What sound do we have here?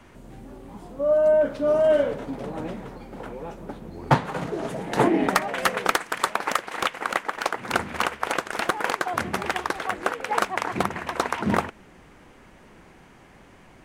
Recorded here (during Semana Santa)are the sounds of a large float (pasos) being maneuvered through a tight corner in the small, twisted streets of old Cordoba, Spain.
"Holy Week (Spanish: Semana Santa) is one of the most important traditional events of the city. It is celebrated in the week leading up to Easter, and is one of the better known religious events within Spain. This week features the procession of pasos, floats of lifelike wooden sculptures of individual scenes of the events of the Passion. Some of the sculptures are of great antiquity and are considered artistic masterpieces, as well as being culturally and spiritually important to the local Catholic population. The processions are organized by hermandades and cofradías, religious brotherhoods. During the processions, members precede the pasos (of which there are up to three in each procession) dressed in penitential robes, and, with few exceptions, hoods. They may also be accompanied by brass bands." wiki-p